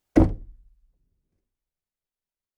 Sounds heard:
knock, door, domestic sounds and home sounds